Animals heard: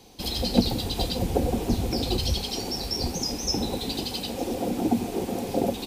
Brown Woodland-Warbler